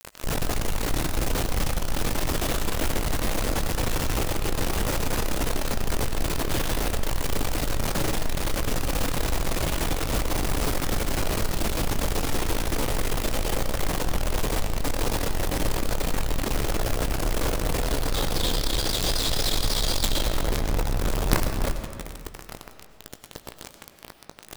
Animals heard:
Ovenbird